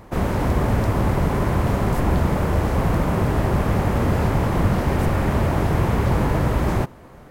Maastricht Industrial Estate with Nature at Night
Recorded in Maastricht, Limburg, Netherlands on January 8th 2021, around 23:00 (11PM). On an industrial estate. You can hear a factory humming in the first half of the recording, after that you hear the factory process shutting off. Furthermore, there is traffic and other noise (probably the sound of trees and some animals).
Zoom H4 stereo recording.